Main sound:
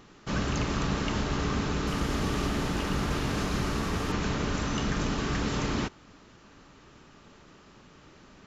pump